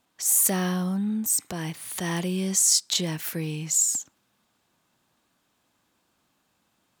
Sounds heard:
female speech and woman speaking, speech, human voice